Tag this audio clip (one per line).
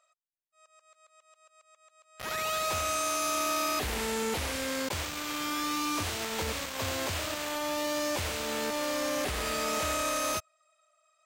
EL
horse